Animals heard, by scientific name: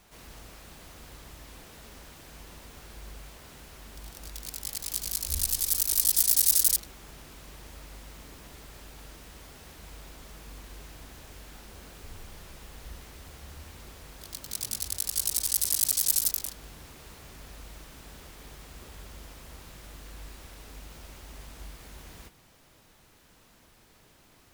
Omocestus raymondi